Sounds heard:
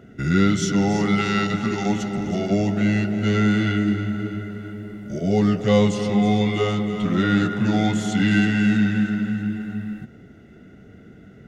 singing, human voice